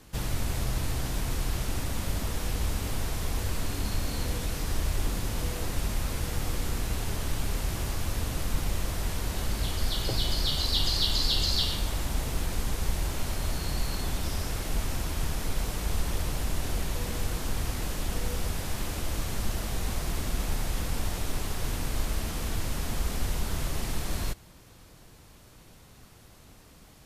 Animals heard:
Black-throated Green Warbler, Ovenbird